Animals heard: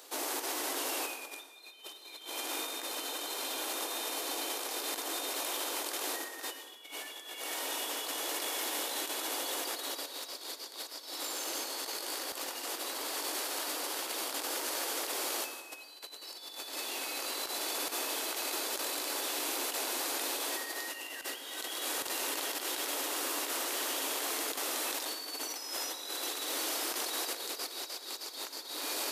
Hermit Thrush, Ovenbird